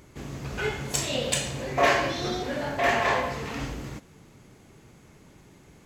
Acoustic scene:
cafe